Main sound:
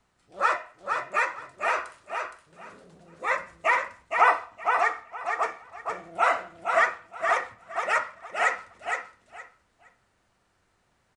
vacuum cleaner